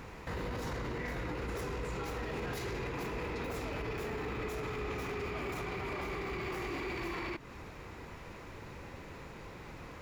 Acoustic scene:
subway station